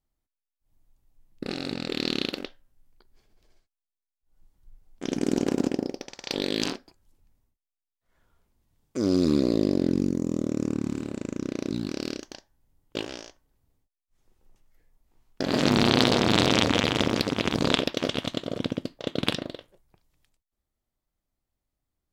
Farts, loud and obnoxious x5
Recorded on Zoom H4n.
5 comically loud and obnoxious fart noises suitable for scatological humour.
crap, shit, humor, poo, obnoxious, scatological, humour, poop, comedy, trump, loud, farts, funny, scat, fart